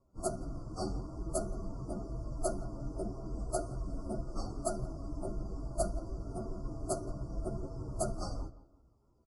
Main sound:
valve